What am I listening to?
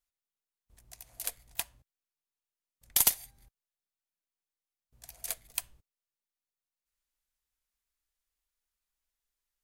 Minolta Camera Shutter
Here is a nice wind up and release shutter sound from a Minolta film camera